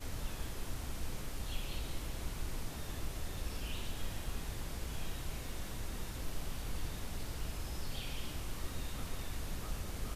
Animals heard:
Black-throated Green Warbler, Blue Jay, Red-eyed Vireo